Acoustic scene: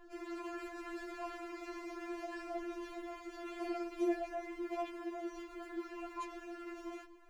street